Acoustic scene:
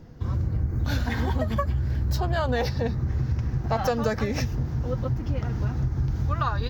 car